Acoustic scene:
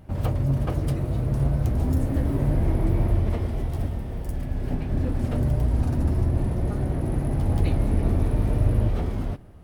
bus